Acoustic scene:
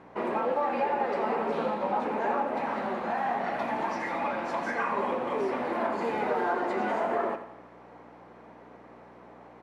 subway station